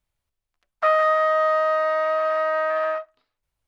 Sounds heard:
trumpet, brass instrument, musical instrument, music